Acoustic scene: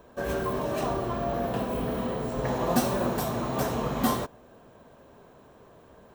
cafe